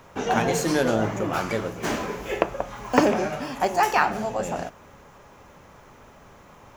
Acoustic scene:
restaurant